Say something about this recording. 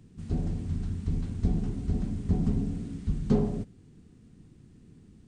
Tapping metal cake tin (slow)
Tapping a metal cake tin with finger
metal, cake, impact, tapping, tin